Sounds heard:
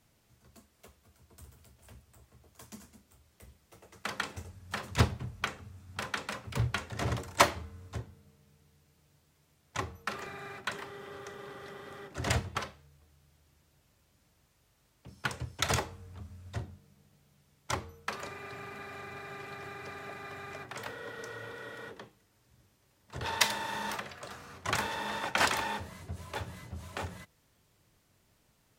keyboard typing